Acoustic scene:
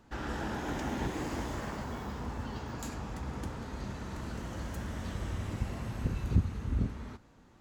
street